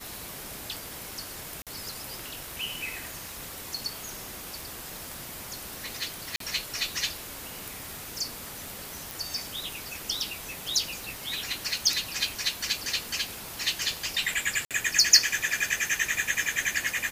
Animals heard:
Brown Babbler